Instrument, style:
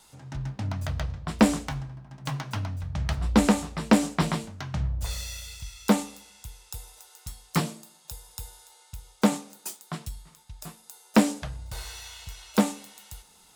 drum kit, blues